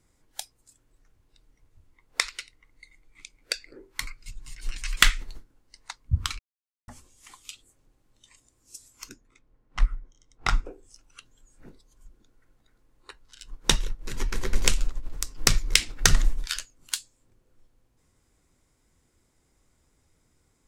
Me cutting through a plastic ID card with a piece of the same card. Sounds pretty cool.
grind, plastic, serrated